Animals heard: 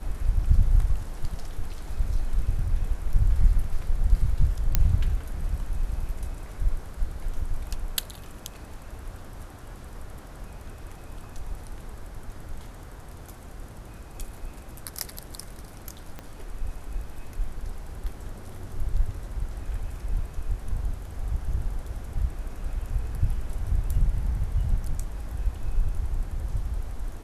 Tufted Titmouse